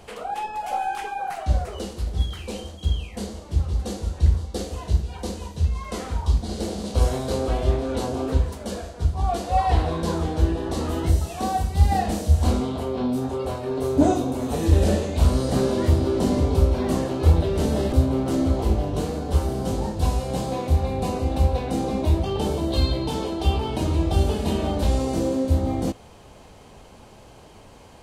pub Vegas3
Atmosphere in the beer restaurant "Vegas" in the Omsk, West Siberia, Russia.
People drink and chatting and having fun, clinking glasses, dishes...
Musical show starts. Guitar plays "Murka" and vocalist presents the group "Western S" and begins rock'n'roll.
Recorded: 2012-11-16.
AB-stereo
2012, beer, beer-restaurant, chat, clinking, clinking-glasses, dishes, drink, drunk, fun, glass, guitar, music, noise, Omsk, people, pub, restaurant, rock-n-roll, Russia, song, Vegas, West-Siberia